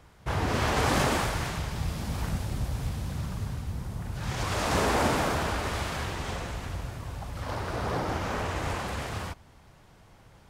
Waves Against Shore
The sound of waves lapping against the shore in Singapore. Recorded with a Zoom H6 and a Shotgun Mic.
beach, field-recording, ocean, shore, singapore